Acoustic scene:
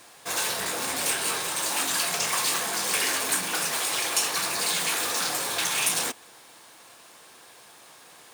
restroom